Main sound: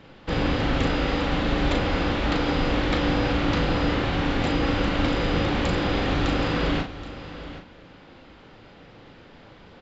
slide rail